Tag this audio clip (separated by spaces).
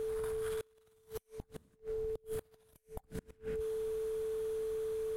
saw cutting sawing